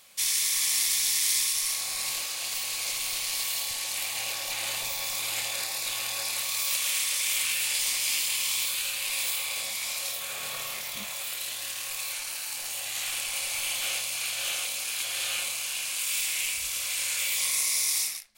Razor Shaver Electric
The sound of my electric razor/shaver.